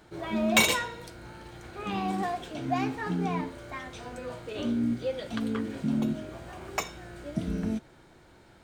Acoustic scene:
crowded indoor